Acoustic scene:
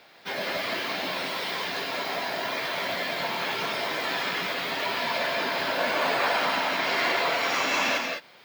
park